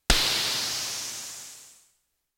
EH CRASH DRUM13
electro harmonix crash drum
crash, drum, electro, harmonix